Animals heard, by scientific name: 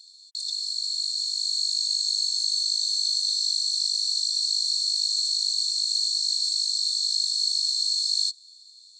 Oecanthus quadripunctatus